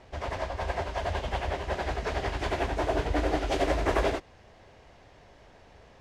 Steam Train 1
A stereo field recording of a narrow gauge Double Fairlie steam train whistling and starting off uphill, it picks up speed as it gets closer. Recorded on a bend on the Ffestiniog Railway with a Zoom H2 on-board rear mics & dead kitten.
engine, field-recording, locomotive, machinery, steam, steam-train, stereo, train, whistle, xy